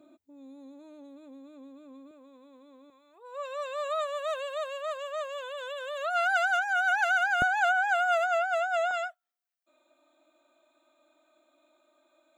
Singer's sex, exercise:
female, long tones